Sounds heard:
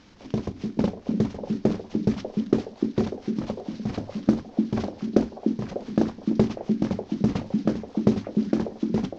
run